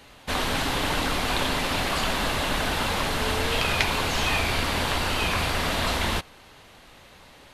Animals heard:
Blue-gray Tanager, Brown Jay